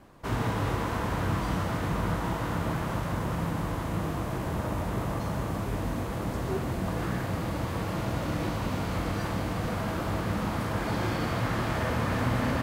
Atmo - Suburbia #18 (overdone)
This one is overdone by experimenting with too many VST Filters... ^-(
..urban ambience with local residents talking, some moderate, yet constant traffic, a plane at the end and featuring the sound of love.
Includes people talking in the background, some distant cars, a church bell, one or two planes about to land, people opening and closing the back door. As special appearance, there is someone having a joyful time (or -less probable- screaming of pain repeatedly) throughout the whole lenght of the recording.
Recorded in stereo on March, 11th 2018 at 09:00 PM.
moderate, evening, backyard, ambience, background, court, field-recording, urban, voices, city, traffic, ambiance, suburbian, distant, atmosphere, neighbourhood, soundscape